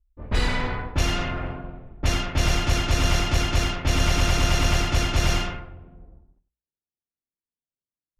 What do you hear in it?
Shock (Funny Version)
Dramatic Orchestra Hit but with added notes at the end for comedic effect.
video-game, strange, shocked, effects, orchestra, cartoon, comedy, scared, sfx, animation, drama, surprised, film